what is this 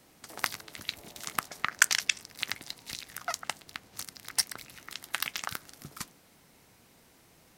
sticky textures (alien new born)
Some weird sticky noises made with my mouth.